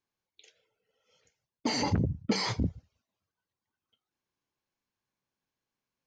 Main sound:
cough